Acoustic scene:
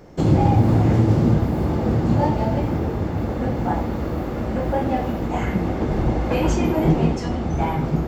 subway